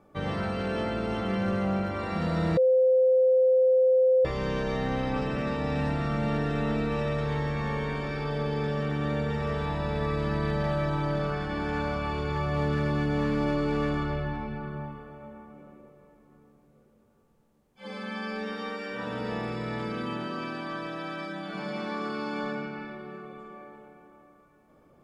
07.05.2011: about 11.40. pipes in the Zmartwychwstania Church on Dabrowki street in Poznan/Poland.
music, pipes, poland, church, test, pipe, field-recording, poznan